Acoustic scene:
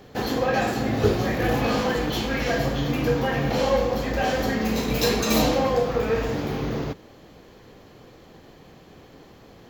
cafe